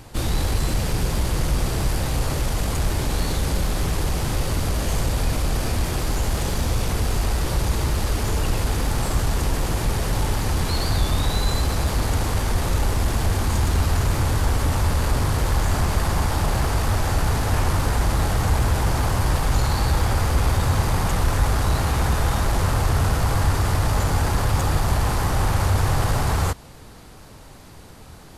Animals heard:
Eastern Wood-Pewee